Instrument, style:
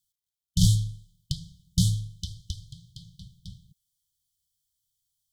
drum kit, rock